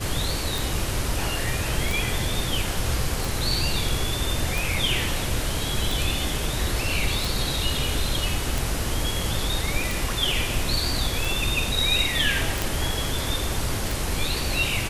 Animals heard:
Eastern Wood-Pewee, Great Crested Flycatcher